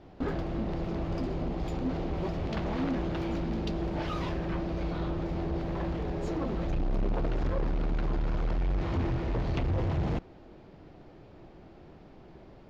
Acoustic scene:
bus